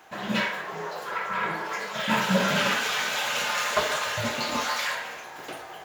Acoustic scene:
restroom